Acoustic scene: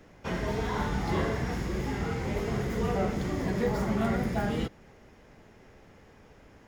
crowded indoor